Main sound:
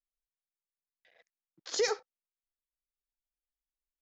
sneeze